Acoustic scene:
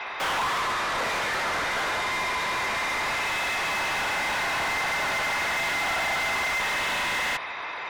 subway station